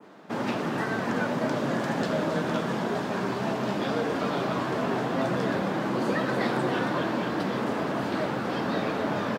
outdoors street ambient traffic people jabbering and distant kids
kids, people, street